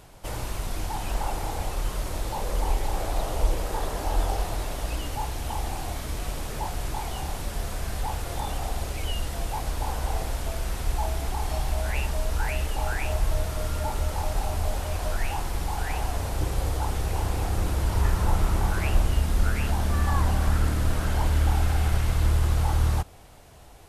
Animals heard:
Emerald-spotted Wood-Dove, Slate-colored Boubou